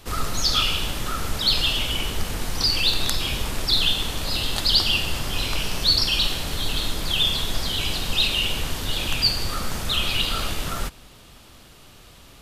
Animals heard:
American Crow, Ovenbird, Red-eyed Vireo